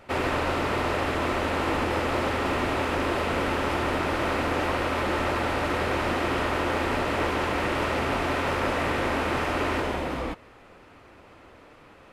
Steal Works, Industrial Pump
A water pump at work at a steel mill.
Large quantities of water are being pumped out of a part of the factory after heavy rain flooded the complex.
Recorder used: Zoom H4N Pro, microphones set at 120 degrees.
motor, factory, Steel-works, water-pump, industry, pump, noise, mechanical, industrial, flooded, engine, field-recording, outdoors, machinery, hum, machine